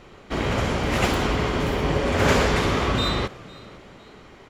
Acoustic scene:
subway station